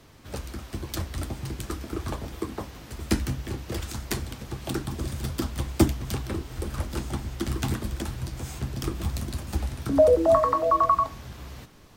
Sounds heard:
keyboard typing, phone ringing